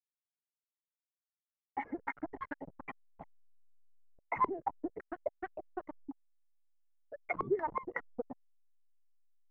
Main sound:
cough